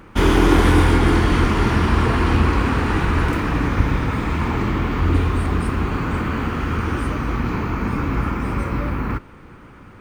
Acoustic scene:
street